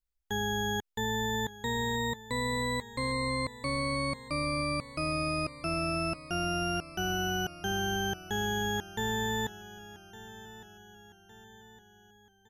PitchParadox C SineWave Notes Ascending
This is an example of the 'pitch paradox' as notes in a chromatic C scale, listen to the rising pitch, and it seems to keep rising forever, which is impossible, hence the paradox :)
autitory-illusion, pitch, pitch-paradox, rising, shepard-scale, shepard-tone, up